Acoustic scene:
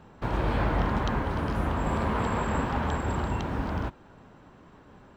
residential area